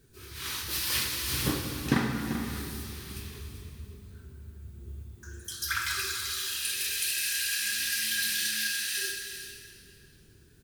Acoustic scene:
restroom